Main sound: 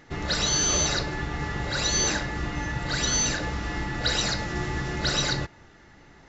slide rail